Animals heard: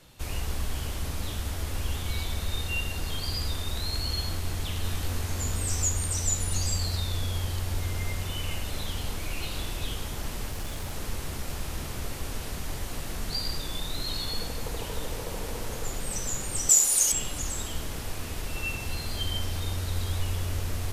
Blackburnian Warbler, Blue-headed Vireo, Eastern Wood pewee, Hermit Thrush, Pileated Woodpecker, Scarlet Tanager